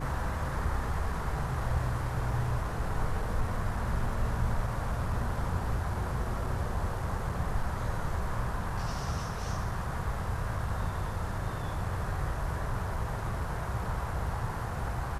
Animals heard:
Gray Catbird